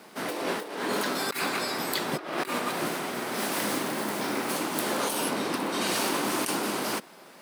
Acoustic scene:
restaurant